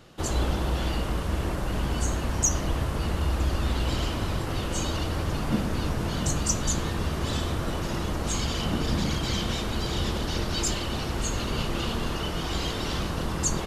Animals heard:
Crimson-fronted Parakeet, Rufous-capped Warbler